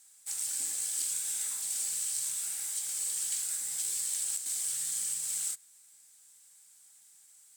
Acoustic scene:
restroom